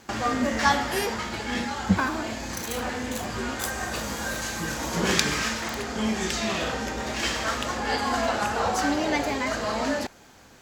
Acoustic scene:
cafe